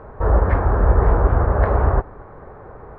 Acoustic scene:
park